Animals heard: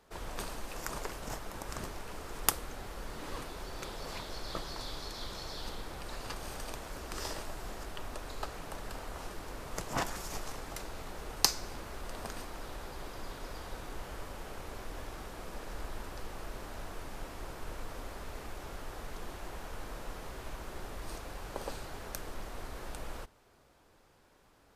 Ovenbird